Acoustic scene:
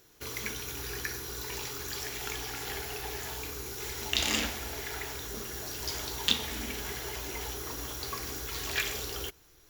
restroom